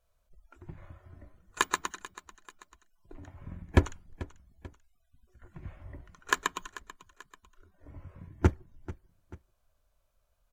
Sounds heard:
drawer open or close, domestic sounds and home sounds